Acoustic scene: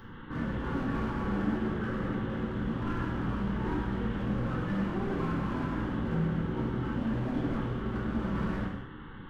cafe